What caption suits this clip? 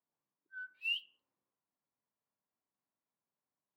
one sound sample of a single coqui.
recorded using Abelton Live & MacBook Pro mic.